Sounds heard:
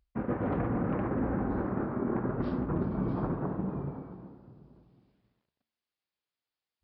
thunder, thunderstorm